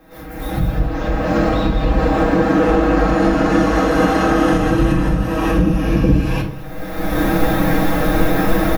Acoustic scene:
street